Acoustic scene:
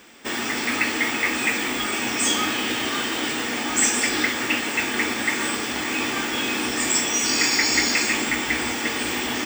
park